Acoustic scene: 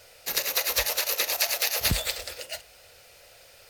restroom